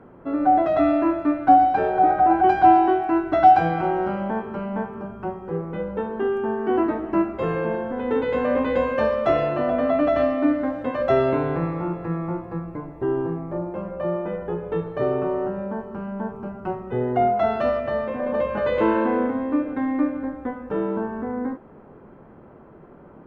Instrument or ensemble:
solo piano